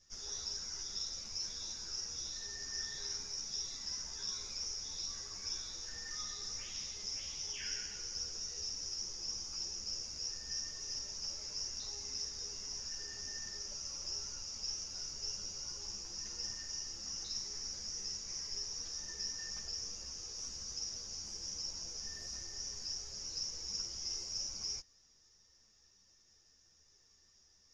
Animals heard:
Buff-throated Woodcreeper, Collared Trogon, Gray Antbird, Hauxwell's Thrush, Plumbeous Pigeon, Purple-throated Fruitcrow, Screaming Piha, Thrush-like Wren